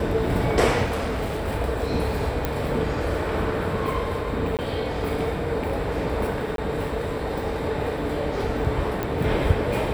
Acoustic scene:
subway station